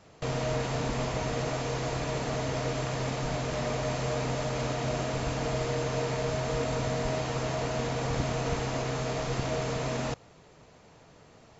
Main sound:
fan